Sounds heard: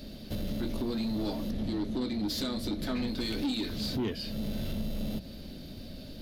conversation, speech, human voice